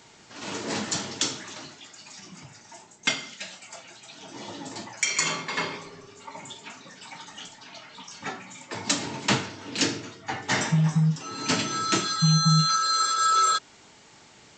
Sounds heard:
cutlery dishes, phone ringing, running water